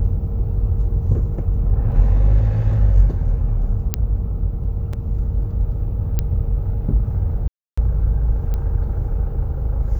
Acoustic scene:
car